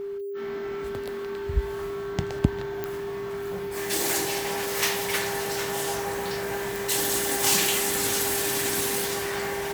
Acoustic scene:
restroom